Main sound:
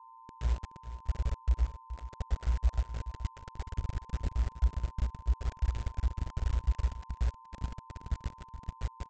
mosquito